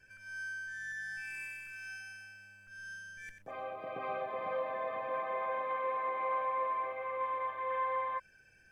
Too Many Dreams for One Nigth
ambient, Blofeld, soundscape, drone, pad, experimental, wave, waves, evolving, space, eerie